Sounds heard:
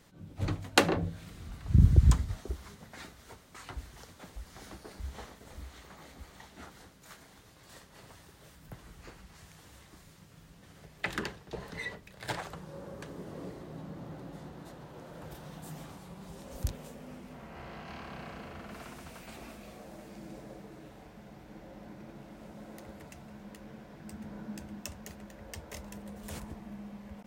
door open close, footsteps, keyboard typing, window open close